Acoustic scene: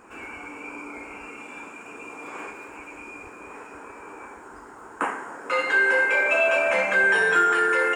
subway station